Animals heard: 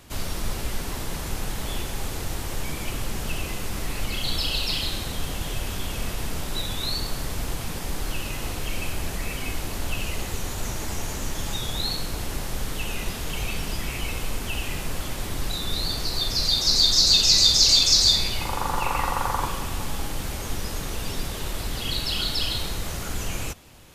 American Crow, American Robin, Black-and-white Warbler, Brown Creeper, Eastern Wood pewee, Hairy Woodpecker, Mourning Warbler, Ovenbird, Veery